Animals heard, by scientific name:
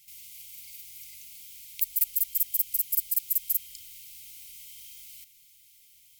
Sepiana sepium